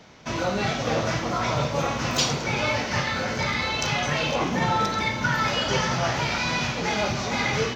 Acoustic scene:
crowded indoor